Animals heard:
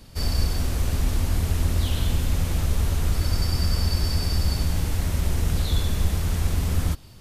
Blue-headed Vireo, Dark-eyed Junco